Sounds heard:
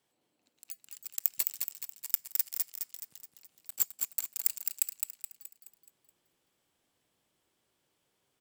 chink and clink, glass